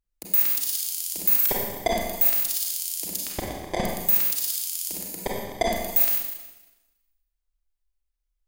8 seconds of my own beats processed through the excellent LiveCut plug-in by smatelectronix ! Average BPM = 130
beat, glitch, hihat, idm, livecut, loop, processed